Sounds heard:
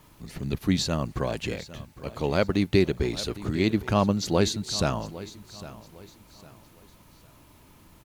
human voice